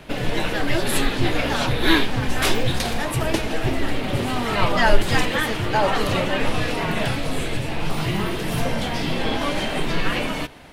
This is a recording I made with a Zoom H4N while waiting for a flight at Logan Airport in Boston. It's fairly long. and I wandered around the departure lounge with the recorder running, just picking up whatever was going on. There are conversations, miscellaneous chatter and an airport announcement.
announcement, airport, field-recording